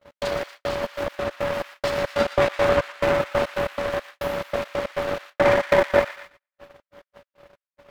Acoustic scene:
subway station